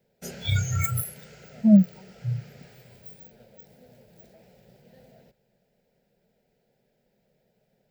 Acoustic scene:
street